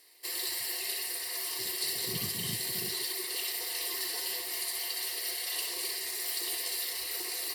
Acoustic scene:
restroom